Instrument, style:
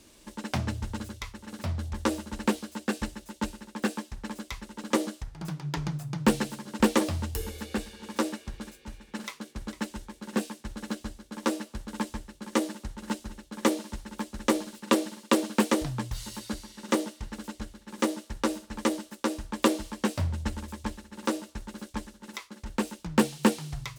drum kit, latin